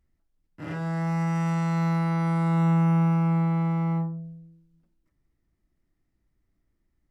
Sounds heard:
bowed string instrument, musical instrument, music